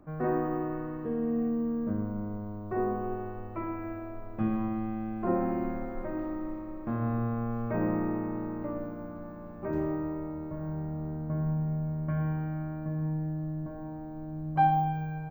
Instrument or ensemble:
solo piano